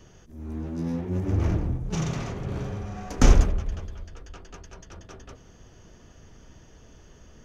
metal gate 01
Large metal gate squeaks rattles and bangs.
squeaks, large, rattles, metal, bangs, gate